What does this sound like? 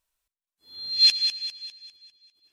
Made anoher swish sound.